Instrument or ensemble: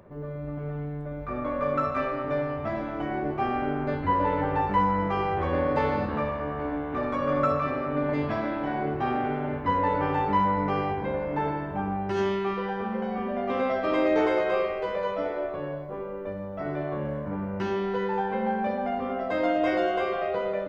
solo piano